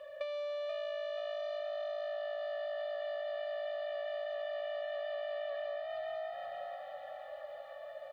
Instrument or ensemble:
saxello